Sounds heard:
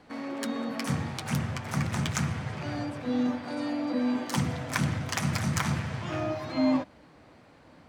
organ, keyboard (musical), musical instrument, music